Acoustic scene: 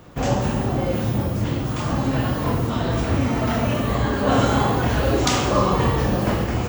crowded indoor